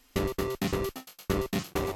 hesed&tks1(33)
drum, bend, 707